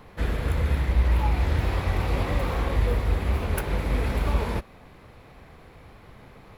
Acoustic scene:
residential area